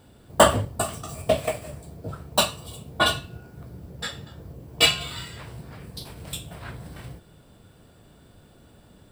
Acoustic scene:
kitchen